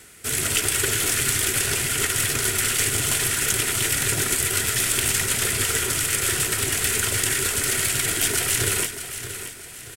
0379 Water flow 2
Water flow. Kids playing in the background at Changdeokgung Palace, Secret Garden.
20120721
korea, seoul